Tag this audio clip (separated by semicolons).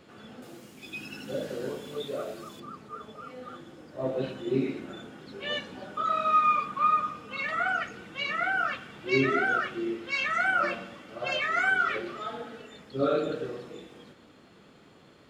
humming; coimbatore; terrace; birds; ambience; traffic